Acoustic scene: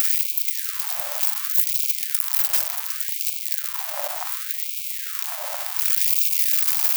park